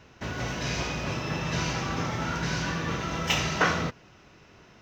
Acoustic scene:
crowded indoor